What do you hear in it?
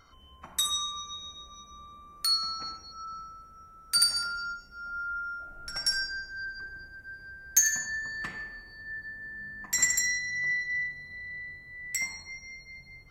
Small bells used by music teacher Flora Terensi, at Ausiàs March school in Barcelona. The Bells are tuned to the seven notes scale do re mi fa sol la si.